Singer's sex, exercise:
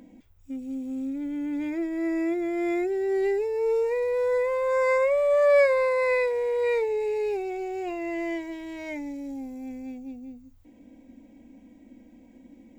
male, scales